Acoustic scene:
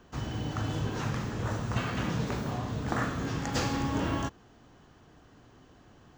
cafe